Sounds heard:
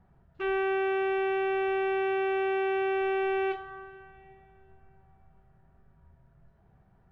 organ, keyboard (musical), musical instrument, music